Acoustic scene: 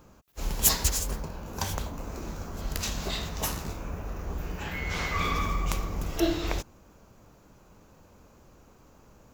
elevator